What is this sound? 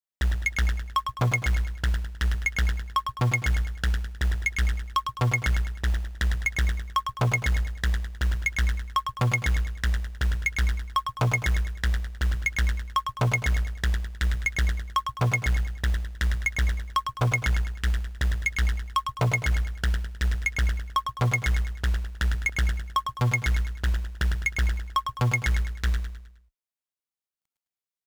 Some recordings using my modular synth (with Mungo W0 in the core)
Modular, Mungo, Analog, Synth, W0